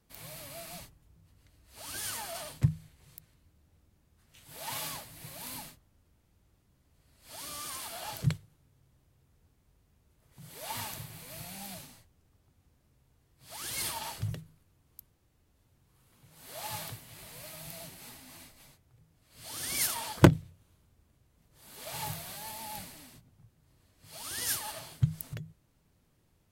Miscjdr Car Seatbelt Pull out and recoil
Honda Fit Seatbelt Movement
Seatbelt, Safety, Buckle, Automobile